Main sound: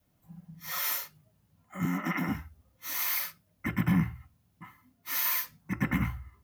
sniff